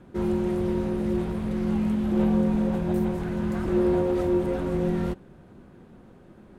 Bells ring to mark the start of evening mass at Notre-Dame Cathedral (Notre Dame de Paris) in Paris, France on Christmas Day in 2011. The first bell heard is the largest, the "Emmanuel" bourdon bell, which weighs 13 tons. After 90 seconds or so, the other bells in the north tower start to ring as well. After several minutes of continuous ringing, the bells are allowed to slowly stop ringing.
A few soft clicking noises right at the start of the recording come from me adjusting the recording level (which I couldn't do until the bells started to ring).
recorded with Zoom H4n built-in mics hand-held, about 100 feet southwest of the south tower (the one with the big bell)